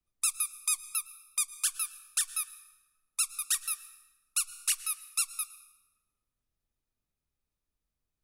rubber duck small 1
duck, rubber, squeek